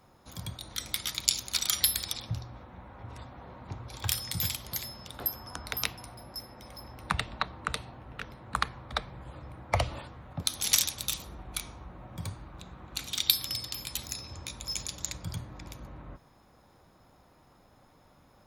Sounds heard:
keyboard typing, keychain